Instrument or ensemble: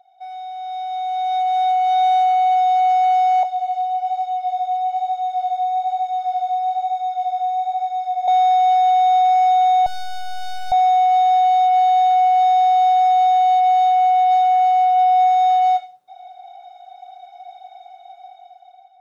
baroque alto recorder